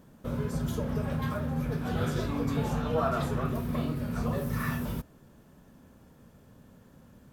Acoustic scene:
crowded indoor